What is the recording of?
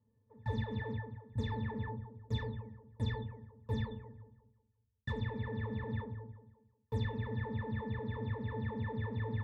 SCI FI GUN
I created sound in Synth1/EQ. Tell me in comments, where used my sound (Please)
animation, blaster, game, gun, movies, sciencefiction, scifi, soundeffects, soundtv, tvseries, videogame